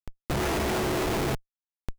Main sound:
fan